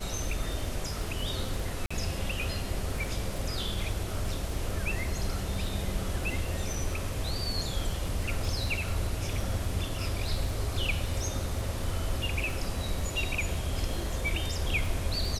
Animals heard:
Eastern Wood-Pewee, Gray Catbird